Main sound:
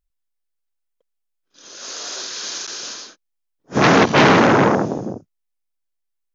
sigh